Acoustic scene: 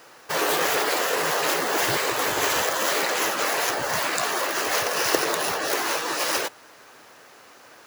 residential area